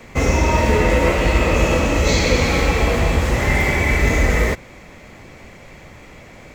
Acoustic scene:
subway station